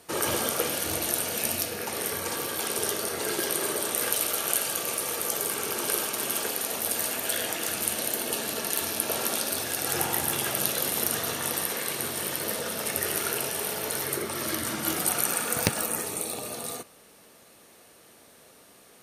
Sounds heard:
running water